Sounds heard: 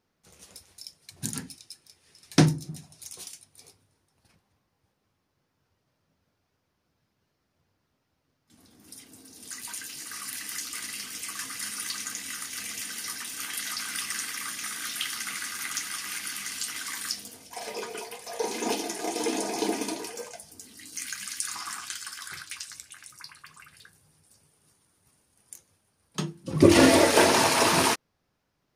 running water, toilet flushing